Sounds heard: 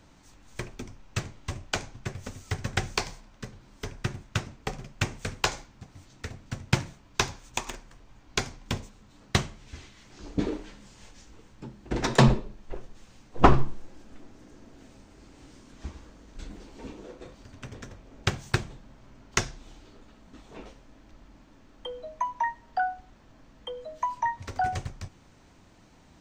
keyboard typing, phone ringing, window open close